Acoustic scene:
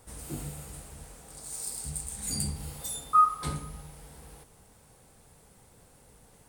elevator